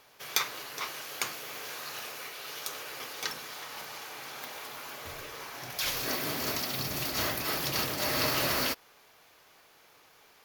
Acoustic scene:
kitchen